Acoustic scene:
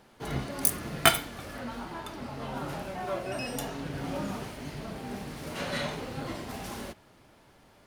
restaurant